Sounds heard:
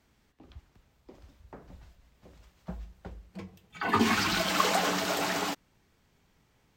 footsteps, toilet flushing